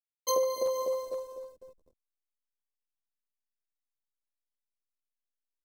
success bell
A success, win sound.
bonus, cartoon, bell, sparkle, game, win, success